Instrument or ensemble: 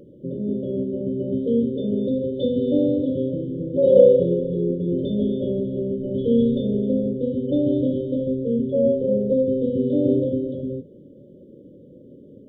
solo piano